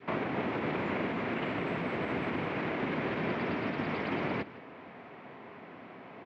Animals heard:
Dark-eyed Junco, Golden-crowned Kinglet, Western Tanager